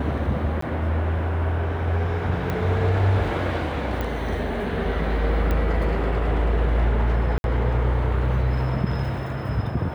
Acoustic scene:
street